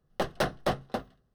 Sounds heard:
knock, door, domestic sounds and home sounds